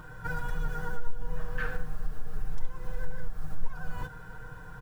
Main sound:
mosquito